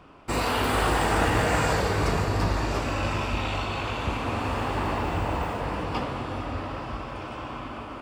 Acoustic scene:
street